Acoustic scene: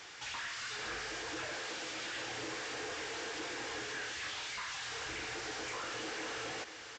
restroom